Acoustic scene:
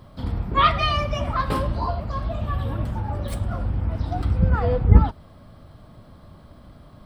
park